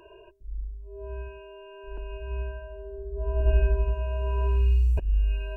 Stereo Pad
Using 4ms SMR.